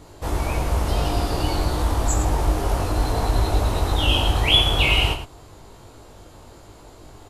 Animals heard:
Scarlet Tanager, unidentified bird